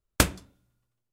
Paper Shredder Door Slam Slight Ring 1
Close, Metal